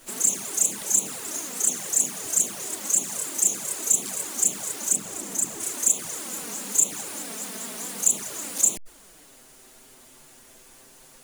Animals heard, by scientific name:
Poecilimon thoracicus